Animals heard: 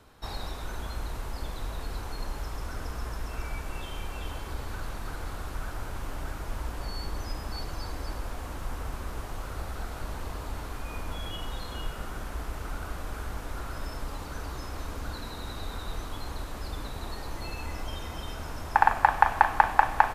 Hermit Thrush, Pine Warbler, Winter Wren, Yellow-bellied Sapsucker